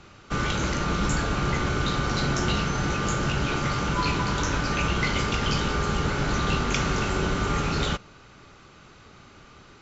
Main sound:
pump